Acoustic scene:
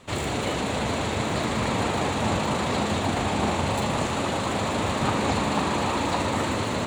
street